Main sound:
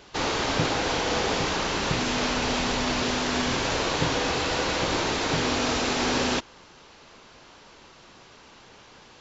slide rail